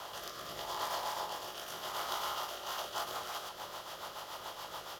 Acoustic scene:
restroom